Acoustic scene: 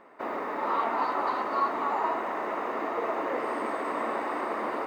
street